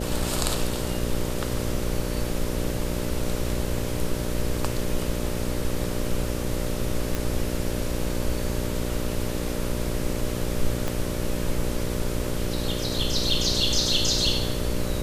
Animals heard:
Black-throated Blue Warbler, Ovenbird